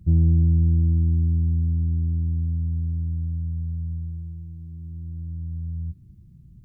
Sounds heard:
bass guitar, guitar, plucked string instrument, musical instrument, music